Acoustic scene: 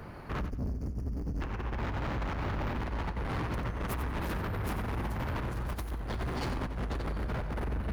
residential area